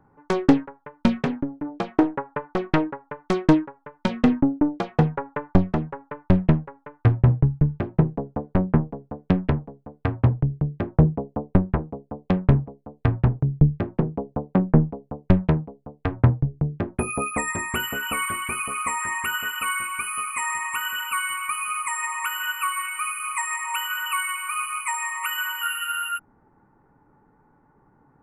Playground Runaround
This sound was made in FL studio for a video game with an 8-Bit style. It's fast-paced and very retro sounding. Gives a good lively 80s or 90s vibe